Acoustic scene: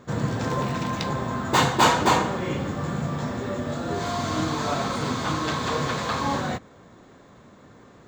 cafe